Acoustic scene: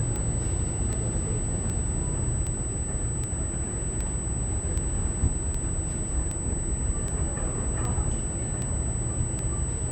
subway